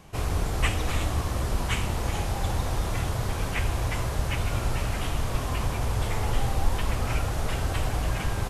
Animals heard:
Common Grackle